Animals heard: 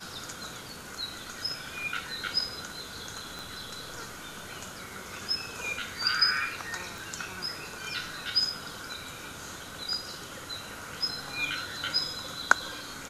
Apapane, Omao, Red-billed Leiothrix